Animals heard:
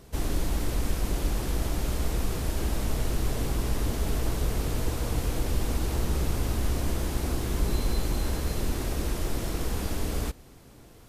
White-throated Sparrow